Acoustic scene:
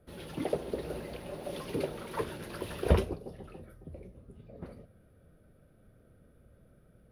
kitchen